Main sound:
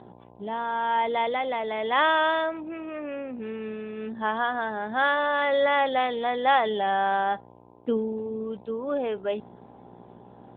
sigh